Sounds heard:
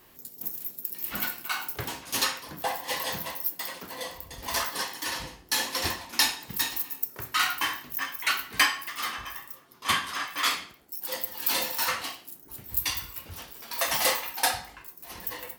cutlery dishes, footsteps, keychain